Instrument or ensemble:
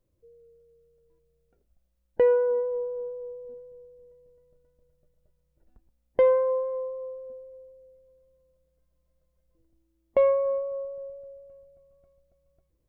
electric guitar